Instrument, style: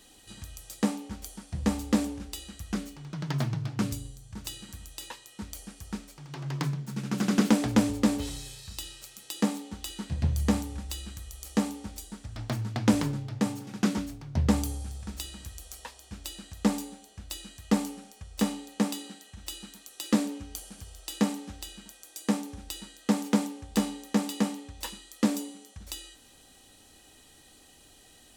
drum kit, latin